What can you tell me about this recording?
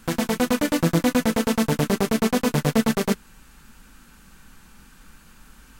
saw 1 140bpm
a happy core/trance riff going up scale
140, bpm, core, fast, goth, guitar, happy, hard, house, mtel, piano, rock, speed, stealth, techno, trance